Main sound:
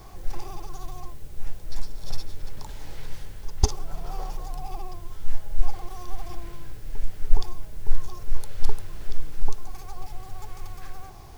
mosquito